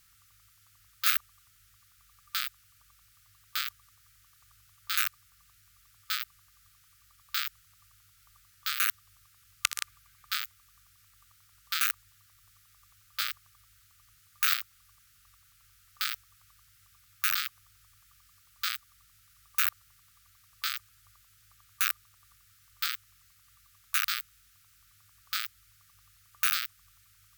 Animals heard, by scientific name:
Poecilimon zimmeri